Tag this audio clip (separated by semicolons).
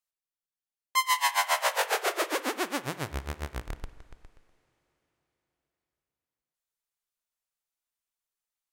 broadcast; chord; deejay; dj; drop; dub-step; effect; electronic; fall; fx; imaging; instrument; instrumental; interlude; intro; jingle; loop; mix; music; noise; podcast; radio; radioplay; riser; send; sfx; slam; soundeffect; stereo; trailer